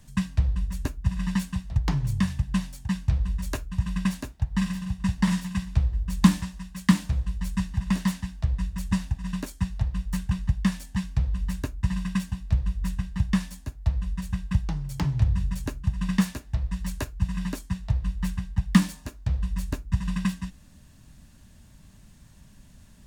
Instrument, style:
drum kit, latin